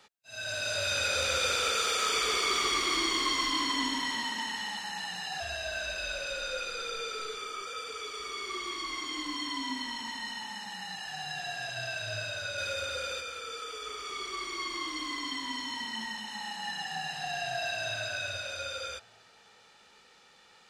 Infinite white noise down glide.